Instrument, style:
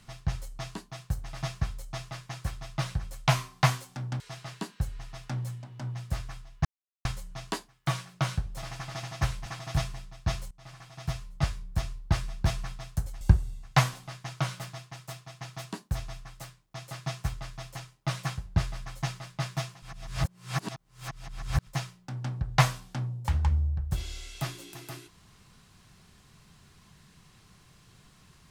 drum kit, rock